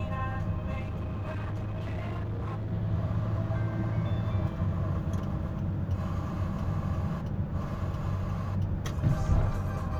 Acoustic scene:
car